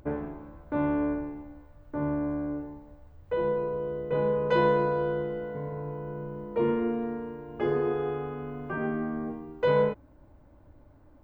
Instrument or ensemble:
solo piano